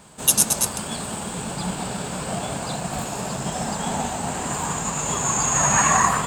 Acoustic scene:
park